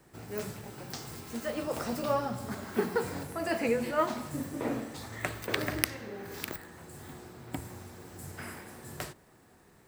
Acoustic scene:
cafe